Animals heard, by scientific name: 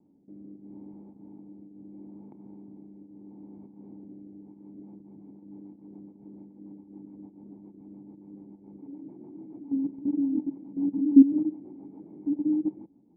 Decticus albifrons